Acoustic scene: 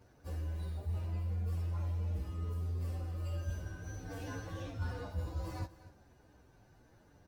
cafe